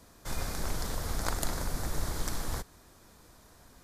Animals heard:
Wood Thrush